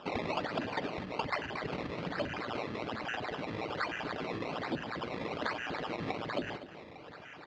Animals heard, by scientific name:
Dendropsophus minutus, Dendropsophus nanus, Physalaemus albonotatus, Pithecopus azureus